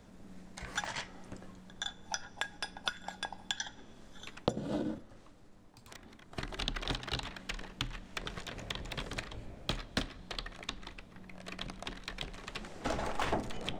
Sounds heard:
keyboard typing, window open close